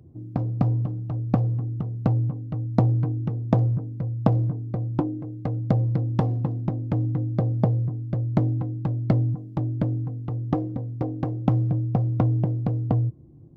Shaman Hand Frame Drumming 01
Shaman Hand Frame Drumming
Studio Recording
Rode NT1000
AKG C1000s
Clock Audio C 009E-RF Boundary Microphone
Reaper DAW
frame, bodhran, drums, percussion, percs, percussive